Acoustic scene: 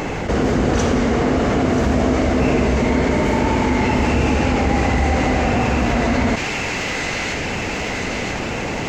subway station